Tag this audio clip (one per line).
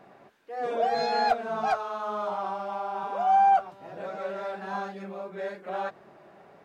amazon
brasil
brazil
caiapo
chant
field-recording
indian
indio
kayapo
male-voices
music
native-indian
rainforest
ritual
tribal
tribe
tribo
voice
warrior